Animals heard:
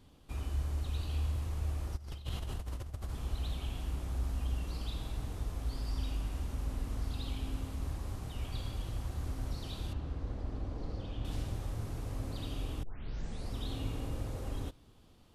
Red-eyed Vireo